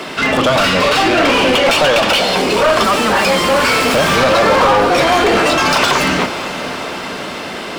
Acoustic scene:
restaurant